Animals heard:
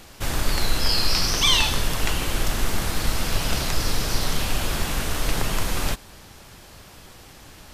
Black-throated Blue Warbler, Ovenbird, Red-eyed Vireo, Yellow-bellied Sapsucker